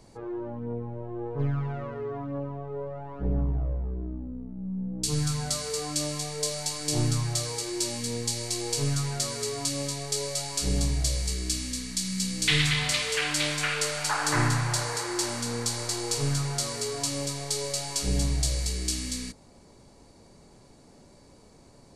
strange music for some type of background that is anxious or suspenseful and weird. Made in fruity loops
backdrop, background, music, soundscape, suspenseful, weird